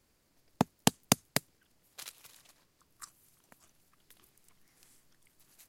Cracking almonds - mv88
Cracking almonds with a stone and eating them in the countryside in Marata. Recorded with my mobile phone with a Shure mv88 on July 2015. This sound has a matched recording 'Cracking almonds - h4n' with the same recording made at the same exact place and time with a Zoom h4n.
cracking, nature, stone